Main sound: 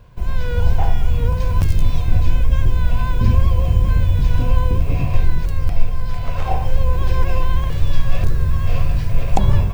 mosquito